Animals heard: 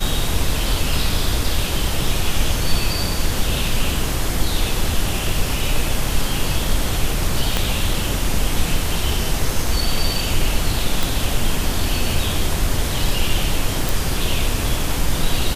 Black-throated Green Warbler, Ovenbird, Red-eyed Vireo